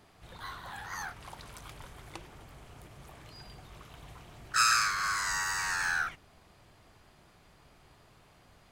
Seagull Calls
Seagulls at Dublin Zoo
birds, calls, cries, pond